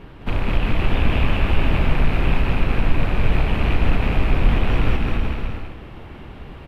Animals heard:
Red-eyed Vireo, Scarlet Tanager